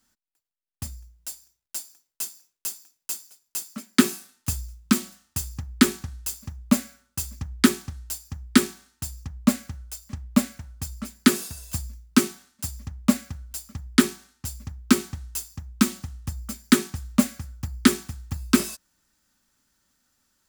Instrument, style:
drum kit, pop